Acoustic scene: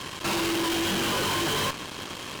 street